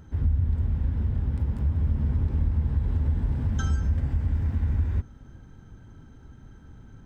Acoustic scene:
car